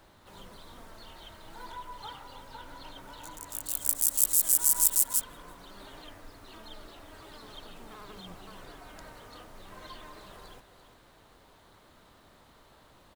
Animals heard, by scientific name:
Pseudochorthippus parallelus